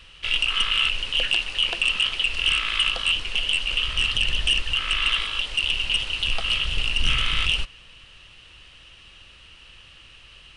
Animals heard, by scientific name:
Scinax perereca, Sphaenorhynchus surdus